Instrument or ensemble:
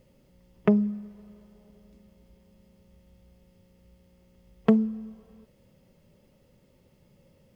electric guitar